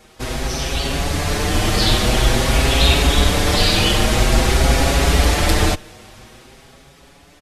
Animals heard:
Red-eyed Vireo